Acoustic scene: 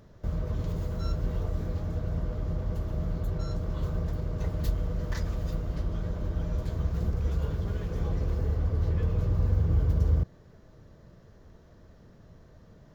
bus